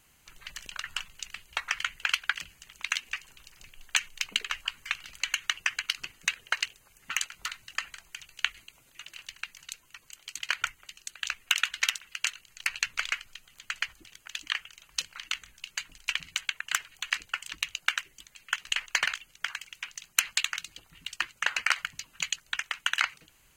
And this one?
Hydrophone at boatramp 2
The sound of marine snapping shrimp in the ocean at an Australian boat-ramp. This uses a home made hydrophone, see comments.
boat-ramp, crackle, field-recording, hydrophone, marine, snapping-shrimp, stereo, underwater